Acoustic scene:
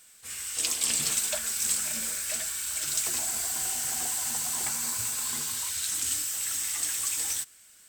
kitchen